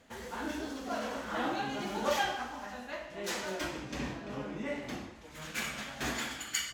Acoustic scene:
crowded indoor